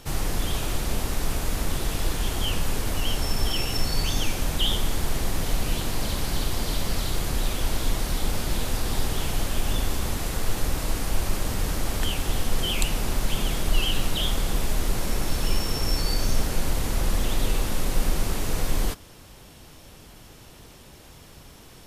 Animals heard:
Black-throated Green Warbler, Ovenbird, Red-eyed Vireo, Scarlet Tanager